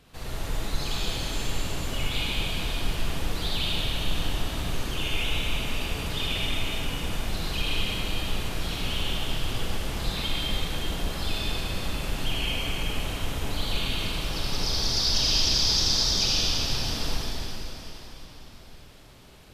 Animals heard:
Black-throated Green Warbler, Blackburnian Warbler, Blue-headed Vireo, Eastern Wood pewee, Ovenbird, Red-eyed Vireo